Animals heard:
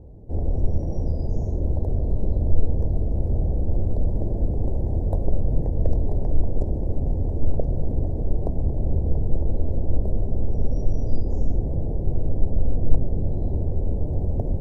Black-capped Chickadee, Black-throated Green Warbler, Ovenbird